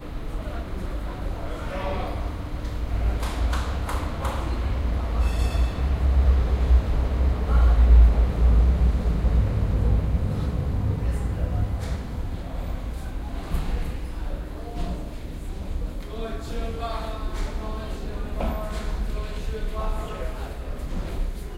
...down at the tubestation at midnight...and the usual drunk youngsters plus some spooky sound from the elevator.Soundman OKM Binaural microphones into Sharp MD-DR470H minidisc recorder.